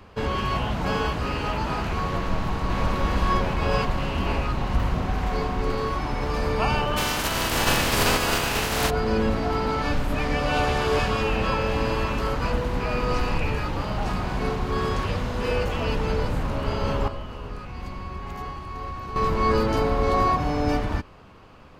busy street with distant street musician playing on harmonica